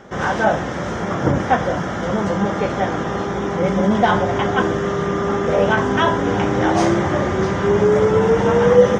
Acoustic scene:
subway